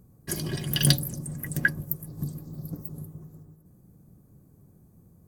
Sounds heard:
sink (filling or washing), domestic sounds and home sounds